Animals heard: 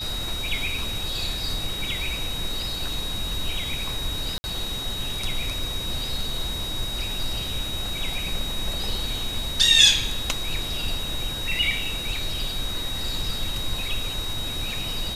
American Robin, Blue Jay